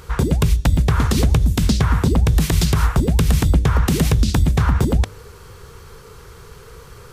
hip hop beat 21
sound song sample loop
beat, dance, disko, Dj, hip, hop, lied, loop, rap, RB, sample, song, sound